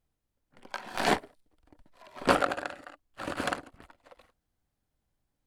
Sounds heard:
rattle